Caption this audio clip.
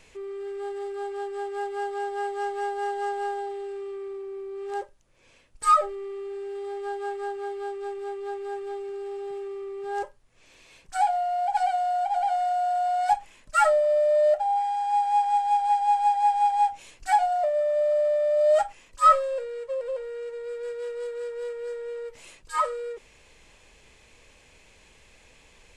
This style of flute playing is probably what you think of when you think of the Native American Flute. This sound file is WITHOUT echo so you can add your own to your liking. When you overblow, the sound jumps up one octive higher. This flute was crafted in the key of G and is made from western red cedar which produces a very mellow sound.
g, native-american-flute, cedar, overblowing